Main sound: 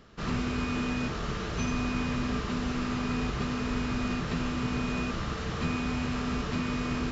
slide rail